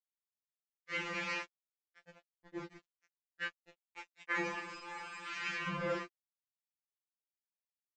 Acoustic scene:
restroom